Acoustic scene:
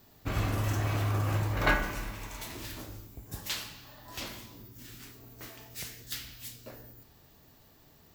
elevator